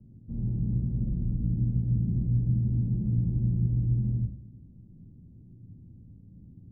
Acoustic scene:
elevator